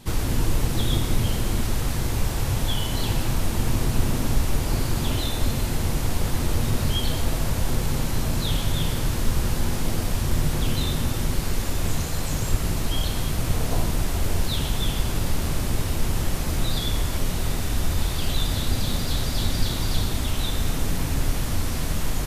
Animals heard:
Blackburnian Warbler, Ovenbird, Red-eyed Vireo